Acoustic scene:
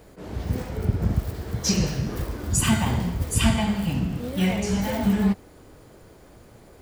subway station